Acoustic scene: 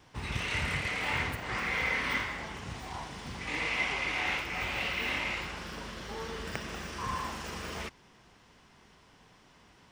residential area